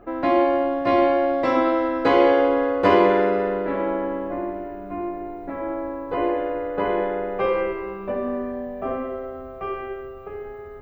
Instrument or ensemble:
solo piano